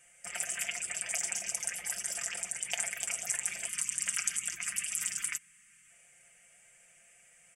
Stirring and simmering sauce on the stove. Tascam dr100 mkiii.
boiling, bubbling, cooking, hot, kitchen, sauce, simmering, stirring, stove, wet